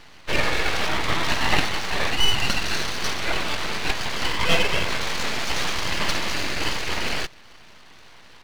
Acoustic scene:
restaurant